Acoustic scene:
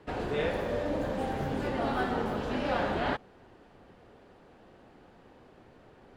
crowded indoor